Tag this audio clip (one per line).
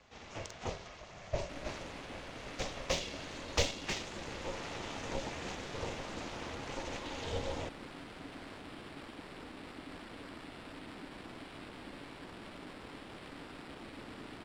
de
ebro
leaving
station
miranda
train
spain